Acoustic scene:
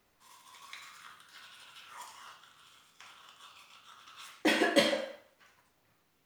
restroom